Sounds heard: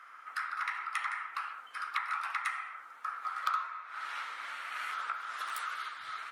footsteps, keyboard typing